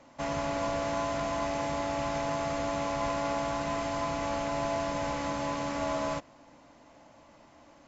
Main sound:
fan